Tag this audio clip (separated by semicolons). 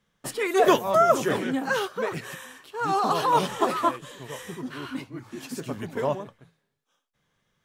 spot; vocal